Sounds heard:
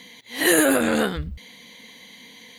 human voice, cough, respiratory sounds